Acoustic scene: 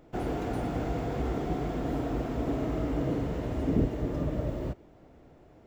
subway